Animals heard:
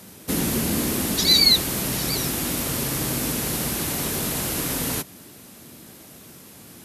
Hawaii Amakihi